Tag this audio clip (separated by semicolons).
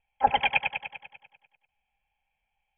sound-effect; boing